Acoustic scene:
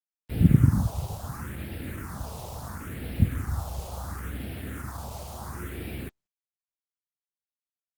street